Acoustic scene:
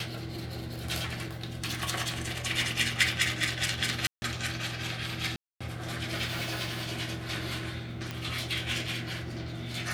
restroom